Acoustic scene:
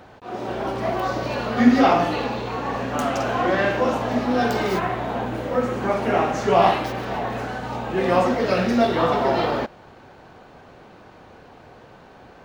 crowded indoor